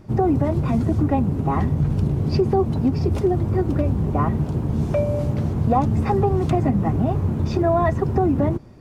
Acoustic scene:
car